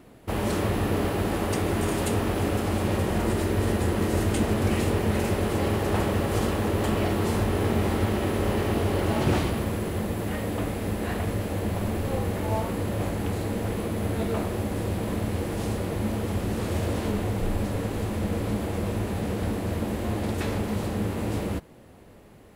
shop refrigerator3
Hum of the refrigerator in the super market.
See also in the pack.
Recorded: 08.03.2013.